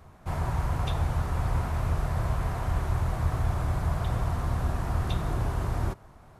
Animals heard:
Red-winged Blackbird